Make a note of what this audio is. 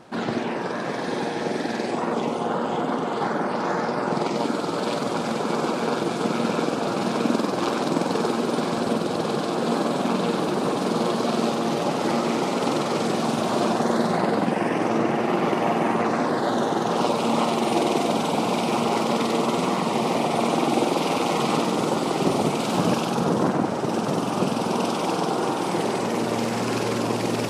A helicopter gradually coming closer and then cutting the engines.
Helicopter, Flight, Aircraft, Chopper, Plane